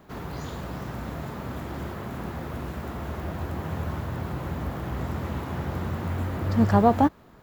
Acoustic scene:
residential area